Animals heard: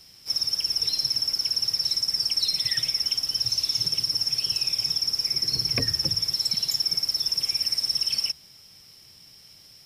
Purple Grenadier